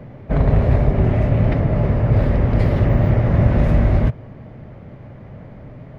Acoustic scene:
bus